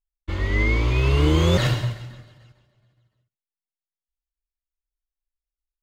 A start up sound for space ships
power-up, sci-fy, power, starship, electricity, spaceship